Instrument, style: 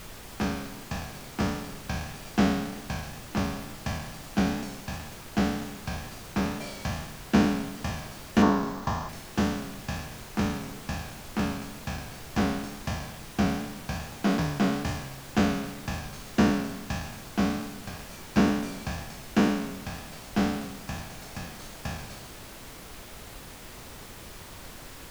drum kit, dance